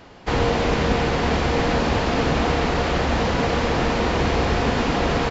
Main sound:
fan